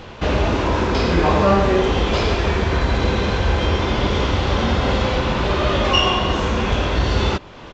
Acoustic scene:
subway station